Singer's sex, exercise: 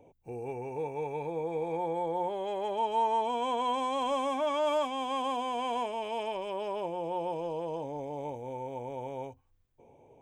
male, scales